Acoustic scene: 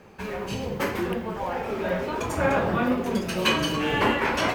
crowded indoor